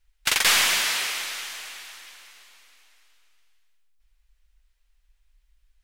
Tonic Rattling
This is a rattling noise sample. It was created using the electronic VST instrument Micro Tonic from Sonic Charge. Ideal for constructing electronic drumloops...